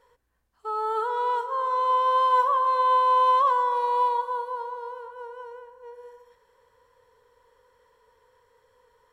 short female vocal - katarina rose
This is an unused vocal scrap leftover from a project of mine.
Recorded in Ardour with the UA4FX interface and the Behringer C3 mic, on my piece of crap laptop.
voice, new-age, female-vocal